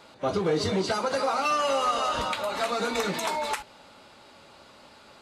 This sound belongs to a sample pack that contains all the sounds I used to make my Vietnam mix. (I'll post more info and a link on the forum.) These sounds were recorded during a trip through Vietnam from south to north in August 2006. All these sounds were recorded with a Sony MX20 voice recorder, so the initial quality was quite low. All sounds were processed afterwards. This was recorded on the most terrible boat trip I have ever been on. The captain is determined to entertain us. Have fun or drown...
announcement, asia, sound-painting, vietnam